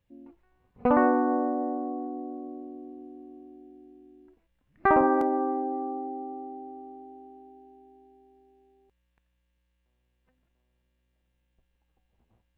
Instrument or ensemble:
electric guitar